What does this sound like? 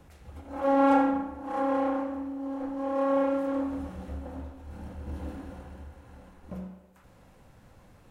Queneau Grince Chaise Table 07
frottement grincement d'une chaise sur le sol
floor, desk, classroom, dragging, drag, chair, table